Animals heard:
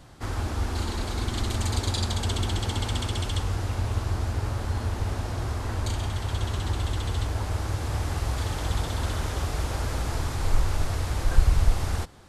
Belted Kingfisher